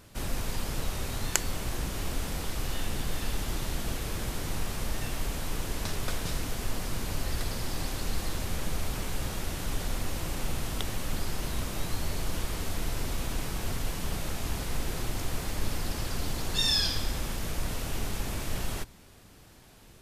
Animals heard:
Blue Jay, Eastern Wood pewee, Ovenbird